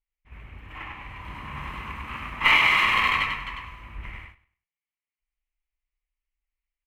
sliding gate
A motorized gate opening on manual and scratching the gear.
OWI, steel, gate